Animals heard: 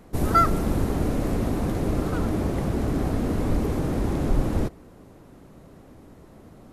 Canada Goose